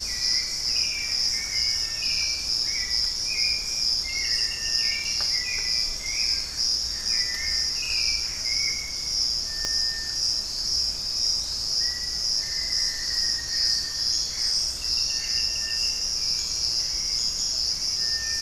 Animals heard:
Black-faced Antthrush, Gray Antbird, Hauxwell's Thrush, Little Tinamou